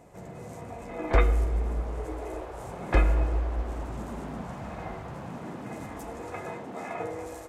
small-perussion sounds, pitched very low combined with noise and some fx. enjoy.
air, athmo, deep, drone, effect, high-resolution, scifi, sfx, wired